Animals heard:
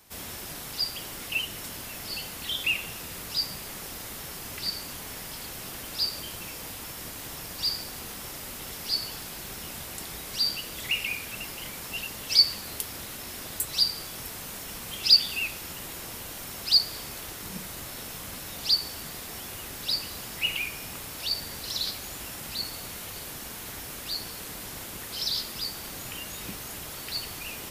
African Pied Wagtail, Brimstone Canary, Common Bulbul